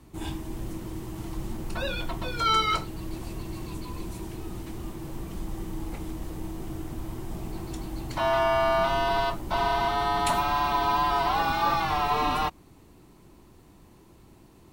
Colorino light probe, via mic, old Sanyo TV
Pointing the Colorino at the sunny window for a second or two, you also hear the battery low beep, then moving it around in front of the old Sanyo color TV with CRT screen. The TV is too far away for my line-in cord to reach, so I just mic'd it with the Lifecam HD3000 from across the room. You can hear TV audio. You can also hear NVDA with Eloquence formant synthesizer talking about Goldwave, saying the current file that's recording, untitled 30.
The Colorino Talking Color Identifier and Light Probe produces a tone when you hold down the light probe button. It's a pocket sized 2-in-1 unit, which is a Color Identifier/Light Detector for the blind and colorblind. The stronger the light source, the higher the pitch. The more light it receives, the higher the pitch. So you can vary the pitch by moving and turning it.
blind, electronic, fm, modulation, text-to-speech, video